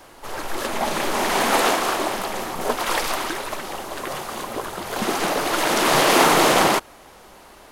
Gentle waves coming in and out with some pebbles rolling. DR-100MKII uni directional. Rycote Mini Windjammer
coast, DR-100MKII, sea, South-West-England, waves